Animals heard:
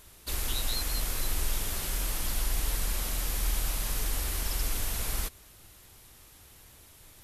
Eurasian Skylark